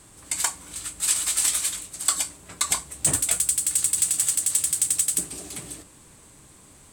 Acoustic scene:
kitchen